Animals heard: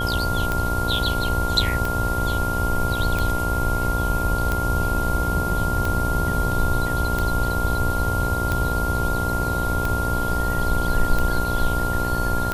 Erckel's Francolin, Eurasian Skylark, Hawaii Amakihi